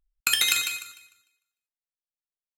Retro Game Sounds SFX 92
fx, gamesound, pickup, sfx, shoot, sound-design, sounddesign, soundeffect